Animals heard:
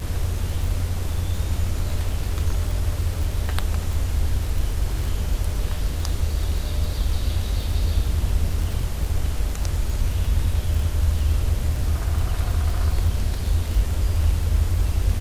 Black-capped Chickadee, Downy Woodpecker, Ovenbird, Red-eyed Vireo, Yellow-bellied Flycatcher